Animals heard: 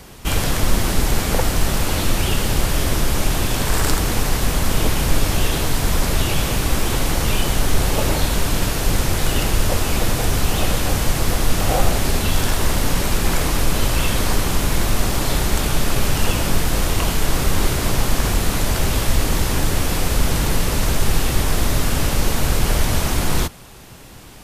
Red-eyed Vireo